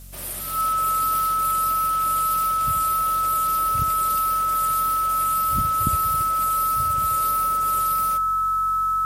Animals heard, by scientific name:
Stenobothrus lineatus